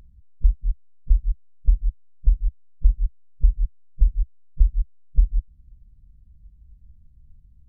Heartbeats, increasing rhythm
A synthesized heartbeat, increasing slowly in rate. Perhaps from stress, fear or exercise? The sound was made by playing a sine wave with a very short decay, layering it and reversing it to imitate the push and pull sound of the heart.
Produced in FL Studio.
Heartbeat, rhythm, rushing, heartbeats, chest, blood, heart, valve, scared, beat, beats, panic